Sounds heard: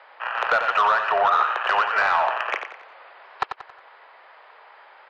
speech, human voice